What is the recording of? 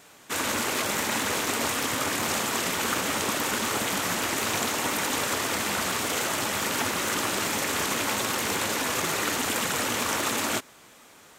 Water Flowing Through Very Close Rapids 1
Very close field recording of water flowing through some rapids in a creek.
Recorded at Springbrook National Park, Queensland with the Zoom H6 Mid-side module.